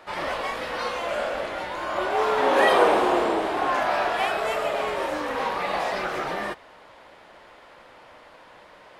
Soccer stadium Oehh
Field recording of a Dutch soccer match at the Cambuur Stadium in Leeuwarden Netherlands.